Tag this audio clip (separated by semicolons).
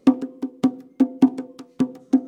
bongo; drum; loop; percussion